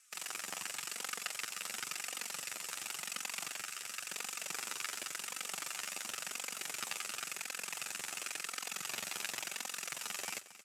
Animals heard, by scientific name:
Polysarcus denticauda